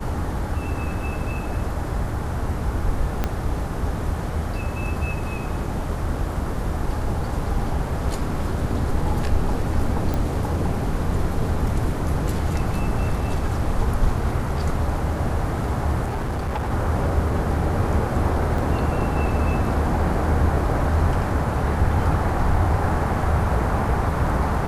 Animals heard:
Tufted Titmouse